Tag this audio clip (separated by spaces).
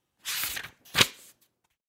turn sheet paper movement